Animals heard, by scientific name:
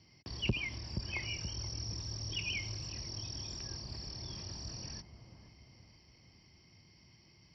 Anaxipha vernalis